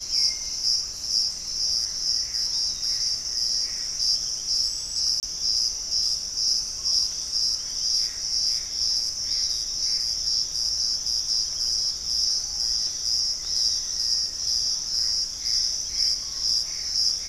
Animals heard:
Black-faced Antthrush, Gray Antbird, Hauxwell's Thrush, Piratic Flycatcher, Russet-backed Oropendola, Screaming Piha, Thrush-like Wren